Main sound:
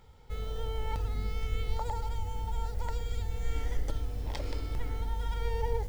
mosquito